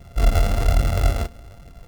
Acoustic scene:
car